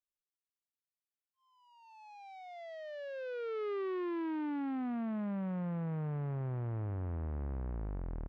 Moog Theremin Sweep
Moog Theremin recorded sweep.
Moog, Sweep, Fx